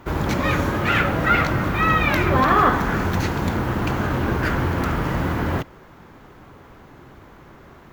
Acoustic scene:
residential area